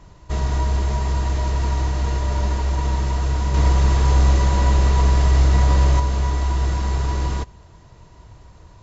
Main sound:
fan